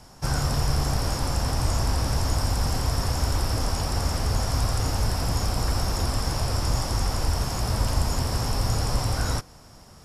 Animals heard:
American Crow